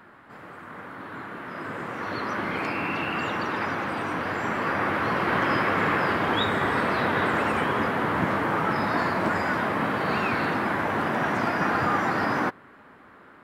Ambiente - Carretera cerca de bosque
Environment - Forest near a roadway
MONO reccorded with Sennheiser 416